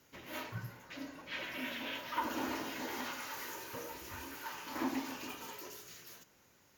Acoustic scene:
restroom